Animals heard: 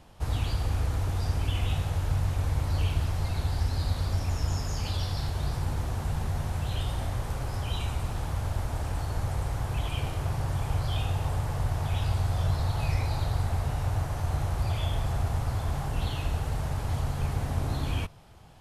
Common Yellowthroat, Red-eyed Vireo, Yellow Warbler